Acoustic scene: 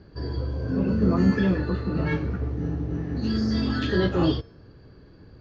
cafe